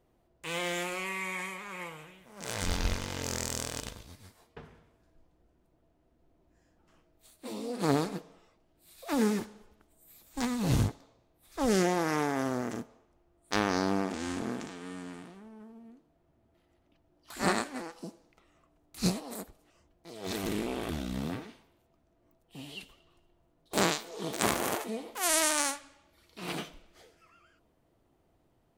several (simulated) farts with small ( toilet ) ambiance and fan in background.